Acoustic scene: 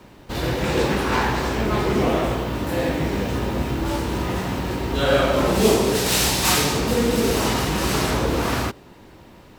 cafe